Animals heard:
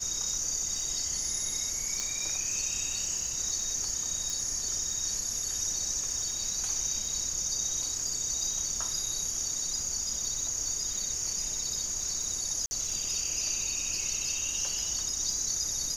Spot-winged Antshrike, Striped Woodcreeper, unidentified bird